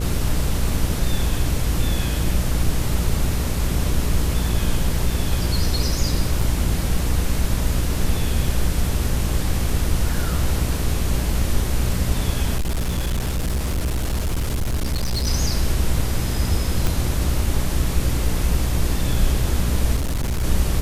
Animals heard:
American Herring Gull, Black-throated Green Warbler, Blue Jay, Magnolia Warbler